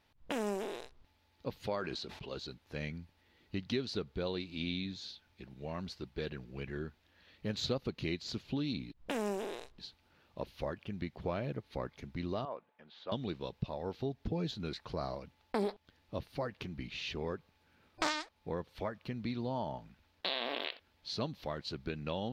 Poem with farts
Poem about farts with effects from
fart, farts, male, voice, voice-over